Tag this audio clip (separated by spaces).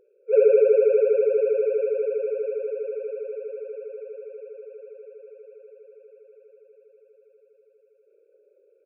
alien alien-artifact ambient drone effect oneshot sci-fi space synth vst